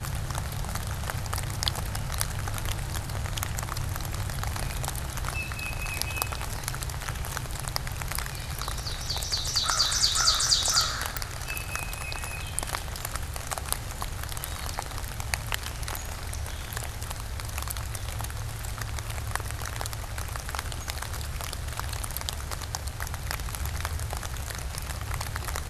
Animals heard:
American Crow, Ovenbird, Tufted Titmouse